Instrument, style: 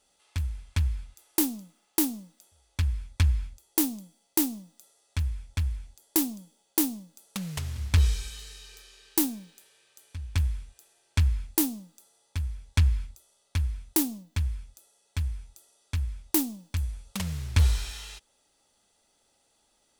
drum kit, rock